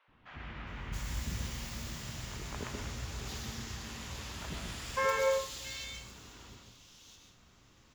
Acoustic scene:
street